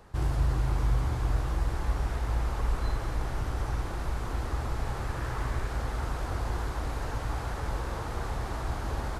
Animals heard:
Song Sparrow